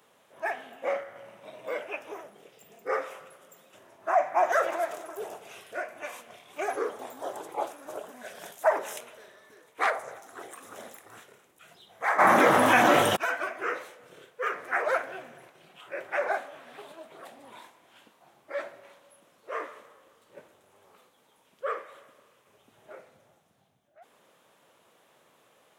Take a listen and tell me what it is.
Two enormous dogs are playing by pulling a deflated ball. One person says "go ahead" when I pass too close to them.
Recorded with a Sennheiser Ambeo Smart Headphones.
Normalized, hum and hiss reduction with Audacity.